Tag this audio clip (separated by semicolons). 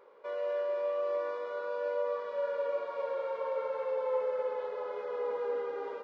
Air; raid; siren